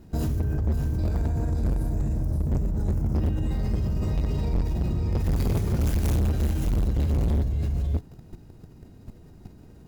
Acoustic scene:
car